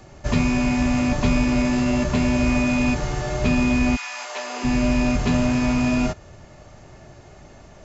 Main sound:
slide rail